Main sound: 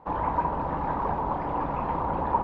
pump